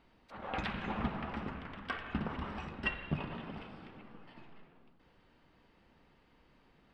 building collapse01 distant ceramic
made by recording emptying a box of usb cables and various computer spares/screws onto the floor then slowing down.. added bit of reverb
building, collapse, rubble